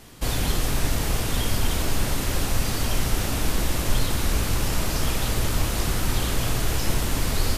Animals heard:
Pine Warbler, Red-eyed Vireo, Unknown Mammal